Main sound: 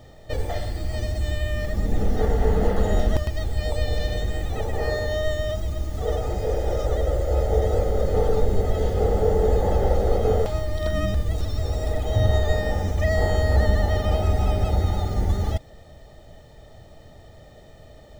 mosquito